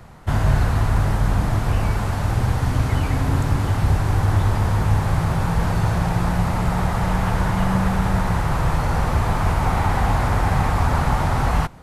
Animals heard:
American Robin